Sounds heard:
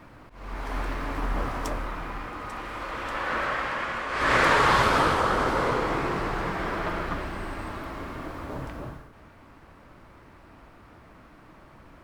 car, motor vehicle (road), vehicle